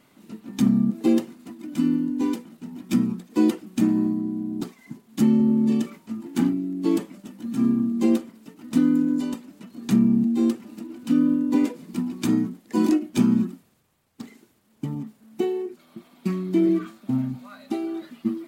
Uneek guitar experiments created by Andrew Thackray